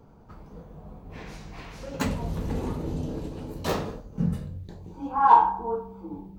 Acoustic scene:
elevator